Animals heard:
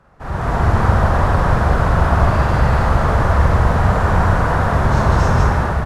Gray Catbird, unidentified bird